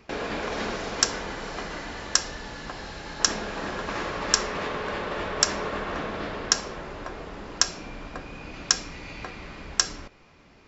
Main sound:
valve